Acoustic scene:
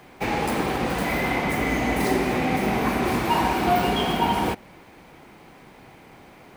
subway station